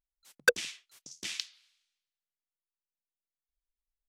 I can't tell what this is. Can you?
weird 7 loop180
A weird glitchy, bleepy loop, made on FL studio.